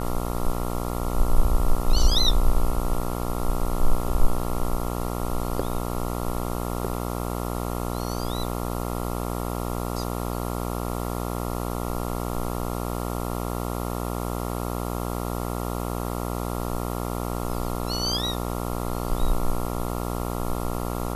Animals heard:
Hawaii Amakihi